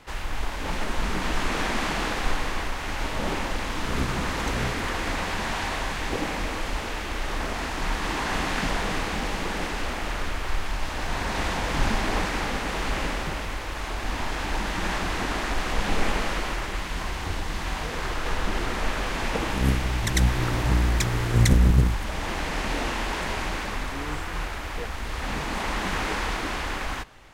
hummingbird-at-feeder
Recorded 08/16/06 at 7:55 AM, at a hummingbird feeder, near the tiny town of Good Hart in Northern Michigan. I placed two Behringer measurement microphones with wind screens extremely close to a hummingbird feeder. You hear the beating of the birds wings and also its extremely quick chirping. I think these were Ruby Throated hummingbirds. My field guide said they don't live that far north, but they certainly didn't look anything like any other kind of hummingbird. I used a Marantz PDM660. No processing of any kind. Oh, yeah, there is a little thing called Lake Michigan in the background. A very peaceful day it was, I must say!
hummingbird, field-recording